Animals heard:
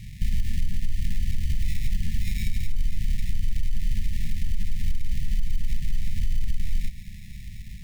American Robin, Black-throated Green Warbler, Eastern Wood pewee, Scarlet Tanager